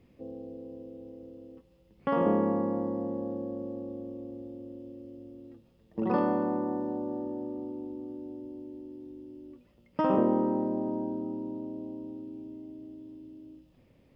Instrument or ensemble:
electric guitar